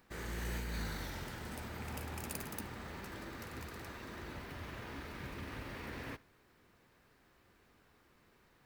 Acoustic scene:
street